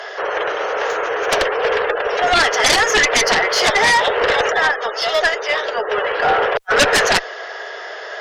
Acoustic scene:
car